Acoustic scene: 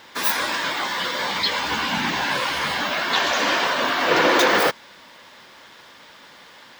residential area